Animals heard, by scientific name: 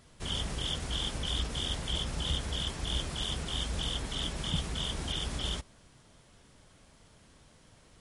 Velarifictorus micado